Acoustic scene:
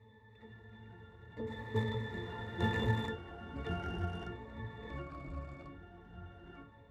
kitchen